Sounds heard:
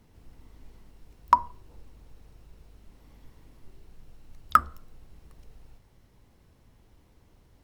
raindrop, drip, rain, water, liquid